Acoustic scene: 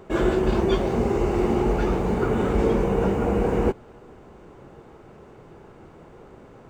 subway